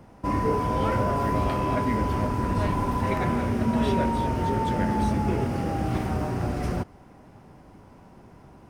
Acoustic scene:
subway